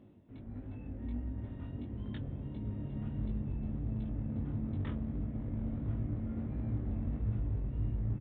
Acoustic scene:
car